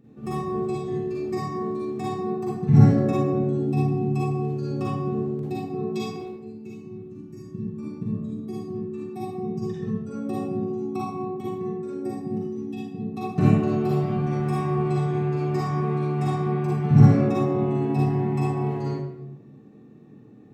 listen to the nature
chill, chilled, relax